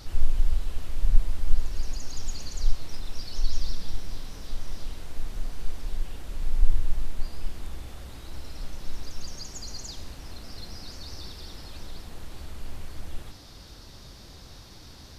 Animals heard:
Chestnut-sided Warbler, Eastern Wood pewee, Ovenbird